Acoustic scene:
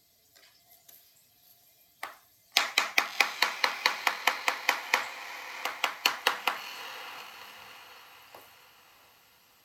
kitchen